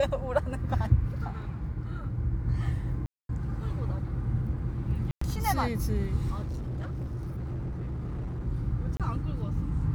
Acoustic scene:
car